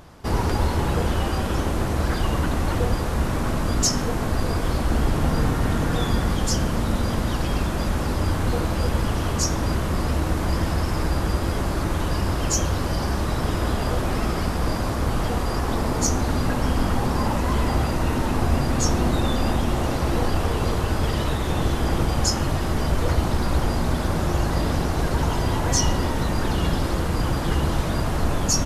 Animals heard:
Rufous-capped Warbler